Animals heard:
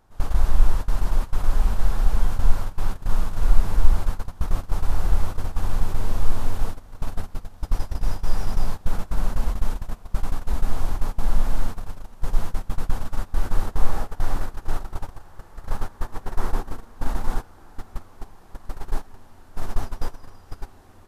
Yellow-rumped Warbler